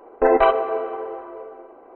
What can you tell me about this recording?
click sfx7
This is a pack of effects for user-interaction such as selection or clicks. It has a sci-fi/electronic theme.